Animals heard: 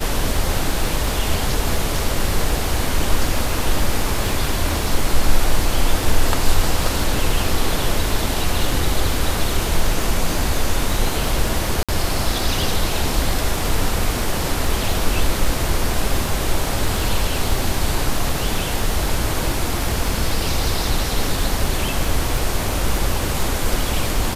Chestnut-sided Warbler, Eastern Wood pewee, Ovenbird